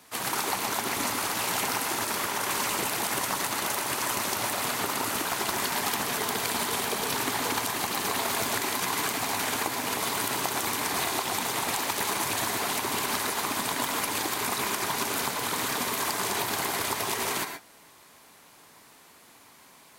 Recorded on a sunny day in southern Arizona hillside near Box Creek Cayon using a ZOOM 2